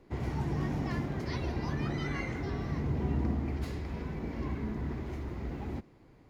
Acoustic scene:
residential area